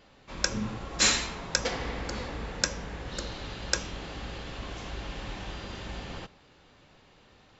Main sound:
valve